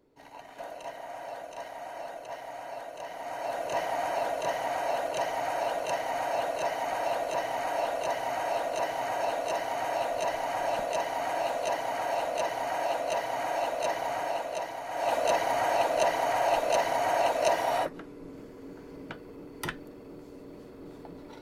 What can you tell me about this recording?
This is the end of a 78rpm record on a 1920's or 1930's era gramophone. The music has just ended and the needle moves into the lead out groove, where it stays for a bit before being picked up and the machine turned off.
record, rpm, 78, gramophone, phonograph, start